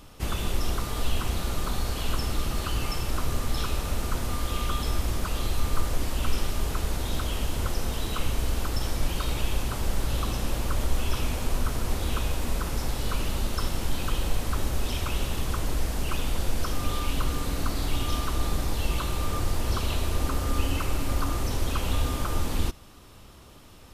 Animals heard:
Red-eyed Vireo, Unknown Mammal